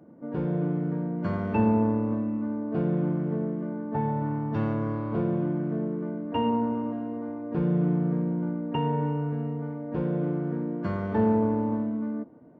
Extract of "Sweetness dark" Piano track.
Synths and instruments:Ableton live,Sileth1,Yamaha piano.
track, film, original, atmosphere, deep, cinematic, pads, dark, Sweetness, pad, Piano, fx